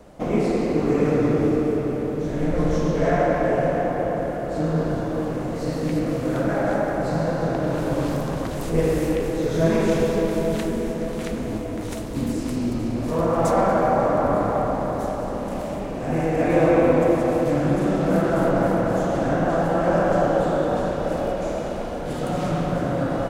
20110220 church.inside
talk (in Spanish) in a large reverberating hall. Recorded at the Colegio de Santa Victoria church (Cordoba, S Spain)with PCM M10 recorder internal mics
spain, cordoba, reverb